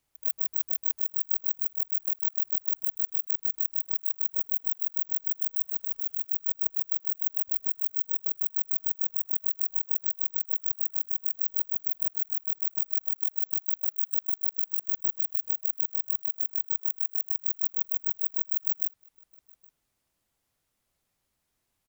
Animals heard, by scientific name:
Metrioptera brachyptera